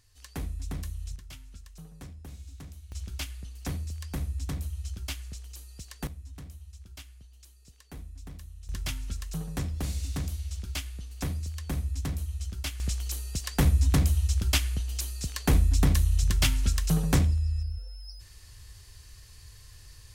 Dirty Dubstep Drumloop (127BPM)
Dirty Dubstep Drumloop by Lord Lokus
127BPM, Dirty, Drumloop, Drums, Dubstep, Electro